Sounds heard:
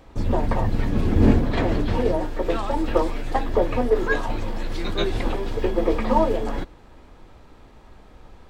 subway and metro and underground, rail transport, vehicle